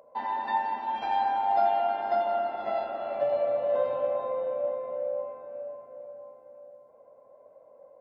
ghost dreamer
This is a little different from the original ghost piano. Here we have a plodding rendition of the opening bars of "Beautiful Dreamer" on a broken-down piano with the weird "preverb" applied, where you start to hear the reverb before the sound actually plays. This gives it a somewhat otherworldly effect.
FL Studio 12.
creepy, piano, haunted, spooky, ghost, reverb